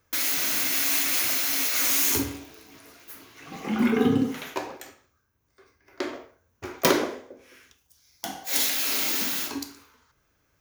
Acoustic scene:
restroom